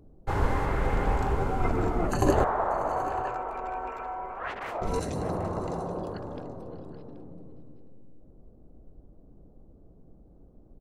testing ubuntu-studio.
mini, musique, concrete